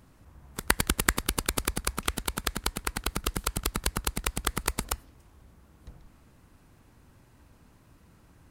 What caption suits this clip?
Sounds from objects that are beloved to the participant pupils at the Doctor Puigvert school, in Barcelona. The source of the sounds has to be guessed.
doctor-puigvert, february, 2014, mysounds, sonsdebarcelona